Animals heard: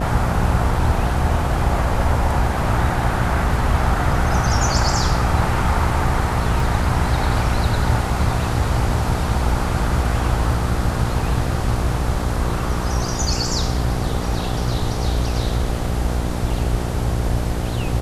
Chestnut-sided Warbler, Common Yellowthroat, Ovenbird, Red-eyed Vireo